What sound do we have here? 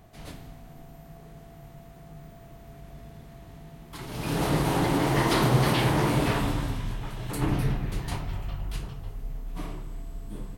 recorded in elevator going down
door, elevator, engine, lift